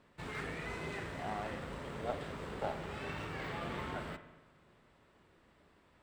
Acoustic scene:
residential area